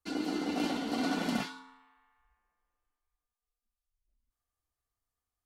metal mixing bowl spins edit
Three takes of a metal mixing bowl is spun around on a wood floor until it comes to a stop. Recorded with a Sennheiser ME66 microphone and a Marantz PMD660 audio recorder. Minor editing and noise reduction applied.
metal, metallic, mixing-bowl, spin